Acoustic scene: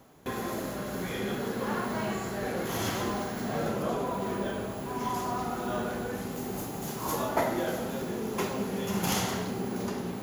cafe